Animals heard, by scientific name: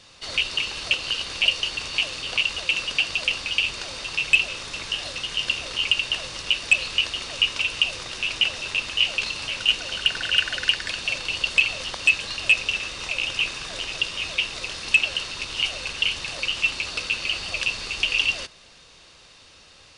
Boana bischoffi, Elachistocleis bicolor, Physalaemus cuvieri, Sphaenorhynchus surdus